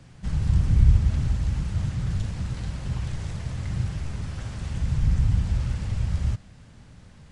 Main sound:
thunder